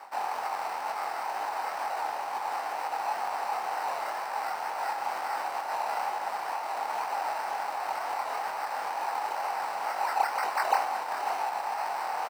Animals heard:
American Crow, Chestnut-sided Warbler, Red-eyed Vireo